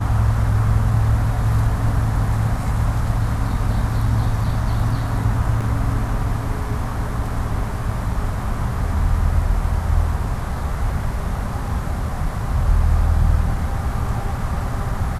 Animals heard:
Ovenbird